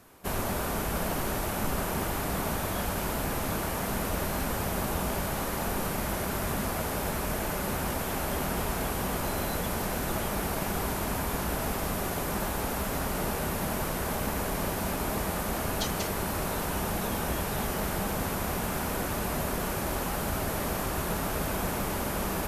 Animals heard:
Rock Wren, White-crowned Sparrow, unidentified bird